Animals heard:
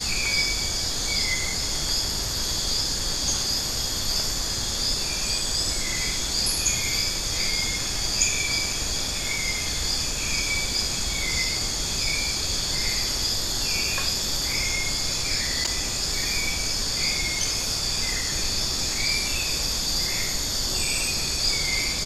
Hauxwell's Thrush, unidentified bird